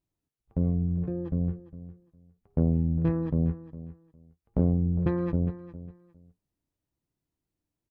Dark loops 105 bass dry version 4 60 bpm
This sound can be combined with other sounds in the pack. Otherwise, it is well usable up to 60 bpm.
piano, bass, loop, 60, loops, dark, bpm, 60bpm